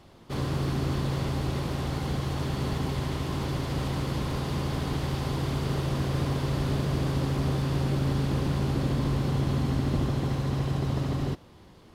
Flight in a helicopter. Unfortunatelly, I didn't recognized the exact type. Recorded with Zoom H1.
flight, helicopter, land, take-off